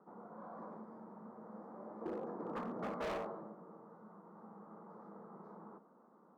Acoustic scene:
elevator